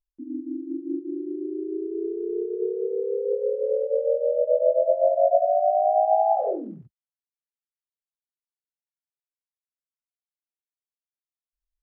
Power Overload
voltage, electricity, power